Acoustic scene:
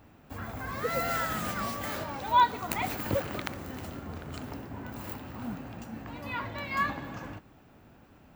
residential area